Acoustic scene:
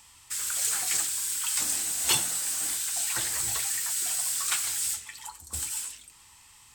kitchen